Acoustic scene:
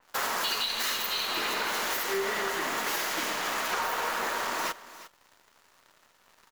subway station